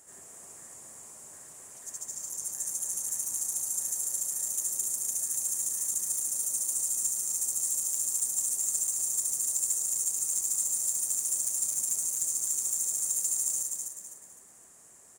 160713 FX Single Cicade or Cricket at Night M-RX
Recorded in Bielowieza Forest (Poland) with MKH50
Night, Cricket, Forest, Cicade